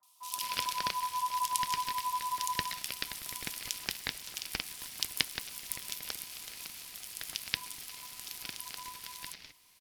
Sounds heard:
frying (food), domestic sounds and home sounds